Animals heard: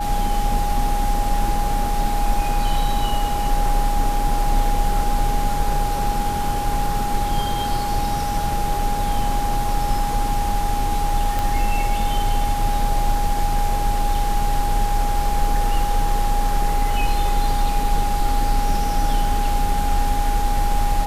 Blue-headed Vireo, Hermit Thrush, Northern Parula, Red-winged Blackbird